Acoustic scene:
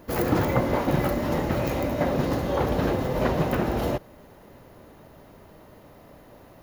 subway station